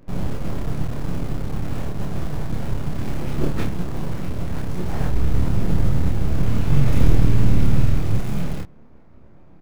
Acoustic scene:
bus